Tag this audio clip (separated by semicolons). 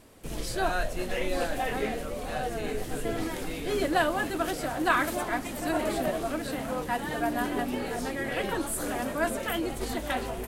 field-recording; morocco; people; street; voice